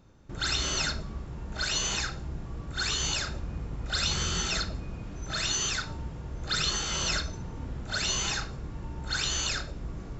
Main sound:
slide rail